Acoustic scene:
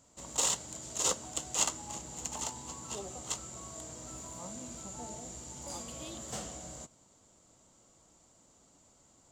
cafe